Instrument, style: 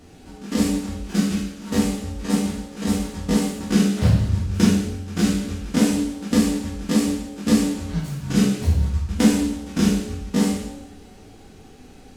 drum kit, neworleans